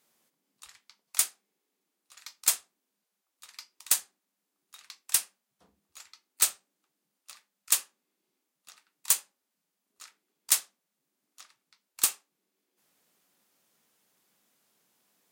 Recording of a 9mm pistols mechanics using a Sony PCM m-10.